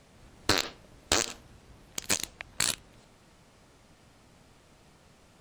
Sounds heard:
fart